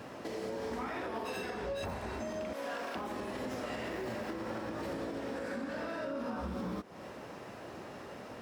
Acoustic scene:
cafe